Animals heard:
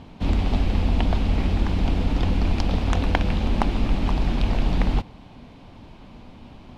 Mourning Dove